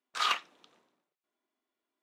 14/18 Apple related eating noises. Recorded in my studio with a matched pair of Rode NT5's in the XY configuration.